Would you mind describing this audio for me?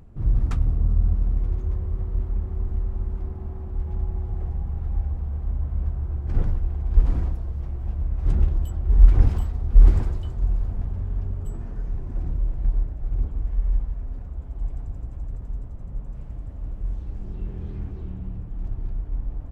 Tourist Bus Internal 02
Bus, Internal, Tourist